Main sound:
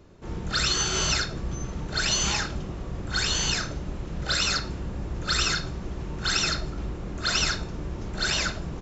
slide rail